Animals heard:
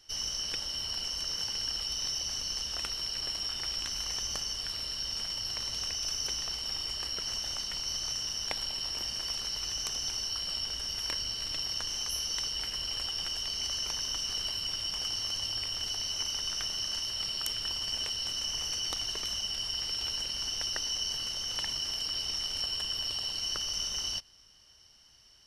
White-eared Ground-Sparrow